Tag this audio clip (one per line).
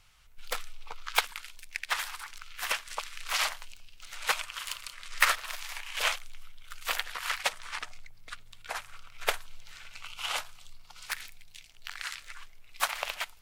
field-recording
jumping
lava
rubber-sole
volcanic